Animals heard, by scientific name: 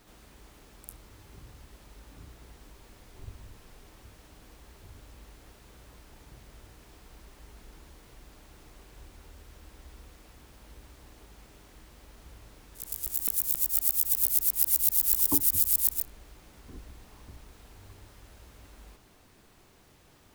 Chorthippus corsicus